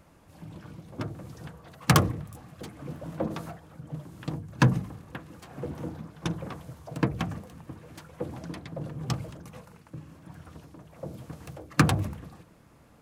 Oar Hinges On Rowboat
recorded at Schuyler Lake near Minden, Ontario
recorded on a SONY PCM D50 in XY pattern